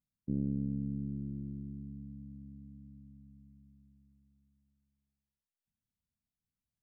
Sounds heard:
bass guitar, guitar, plucked string instrument, musical instrument, music